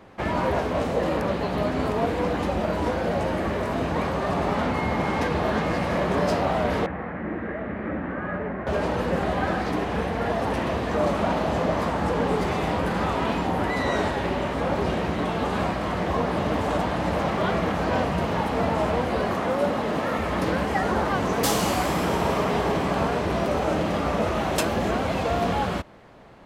Recording of the Renfrew County fair in small town Ontario. Recorded using the H2N zoom recorder.